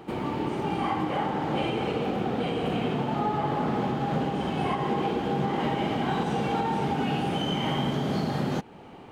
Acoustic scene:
subway station